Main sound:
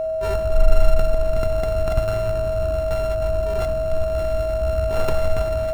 mosquito